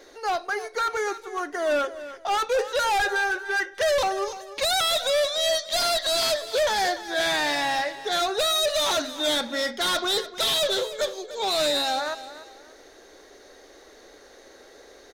Whiny female
A sad female makes this sounds.